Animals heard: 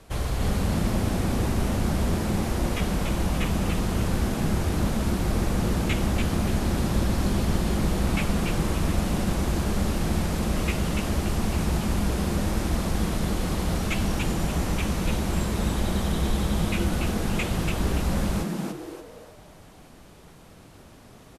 Common Grackle